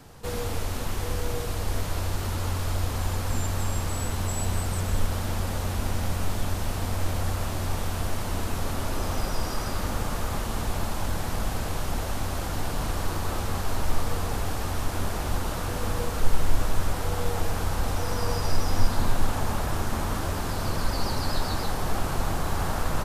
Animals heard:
Golden-crowned Kinglet, Mourning Dove, Yellow-rumped Warbler